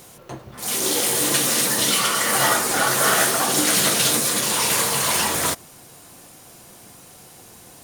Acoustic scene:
kitchen